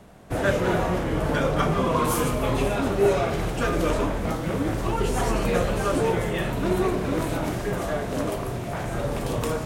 airport terminal gate lounge Dorval Montreal, Canada
Montreal, Dorval, airport, lounge, terminal